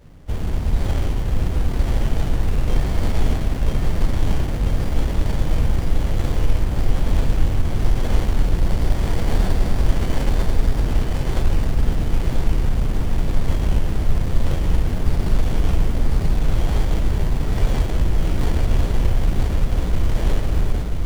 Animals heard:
Ovenbird, Pine Warbler, Red-eyed Vireo, Wood Thrush